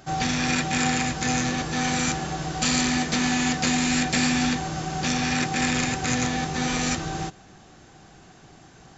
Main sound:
slide rail